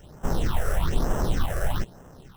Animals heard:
American Robin